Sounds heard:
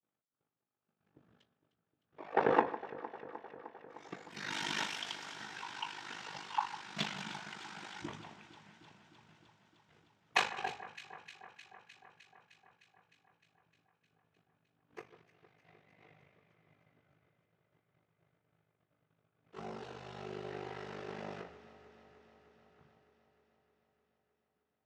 coffee machine, cutlery dishes, running water